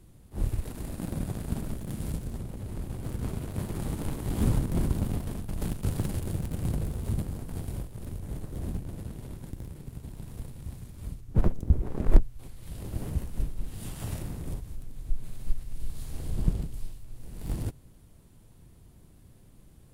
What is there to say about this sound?
Insulation tear
Miked at <1-2" distance.
Fibreglass insulation layers torn apart in front of mic; insulation gently dragged against the grill of the mic.
distortion, fibres, insulation, noise